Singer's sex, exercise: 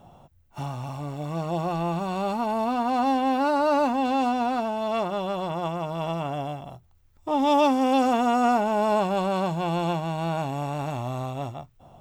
male, scales